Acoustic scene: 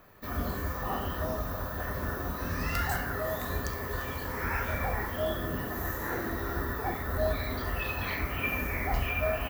park